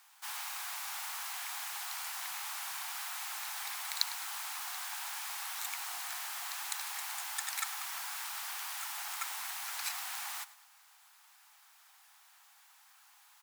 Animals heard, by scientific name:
Pachytrachis gracilis